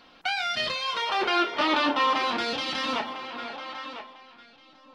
Short guitar sample made with my Epiphone Les Paul guitar through a Marshall amp and a cry baby wah pedal. Some reverb added. Part of my Solo guitar cuts pack.
processed, guitar, music, electronic